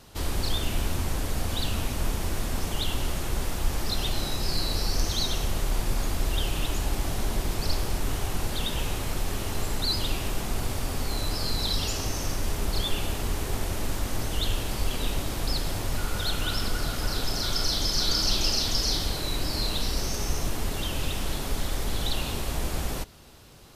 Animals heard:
American Crow, Black-throated Blue Warbler, Ovenbird, Red-eyed Vireo